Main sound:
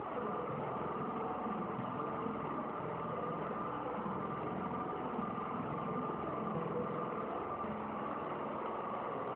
slide rail